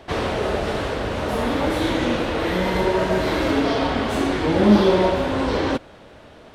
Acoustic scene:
subway station